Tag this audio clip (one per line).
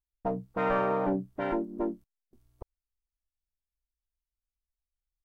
analog
chord
instrument
instrumental
lo-fi
lofi
loop
noisy
synth